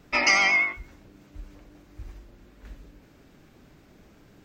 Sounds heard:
footsteps, phone ringing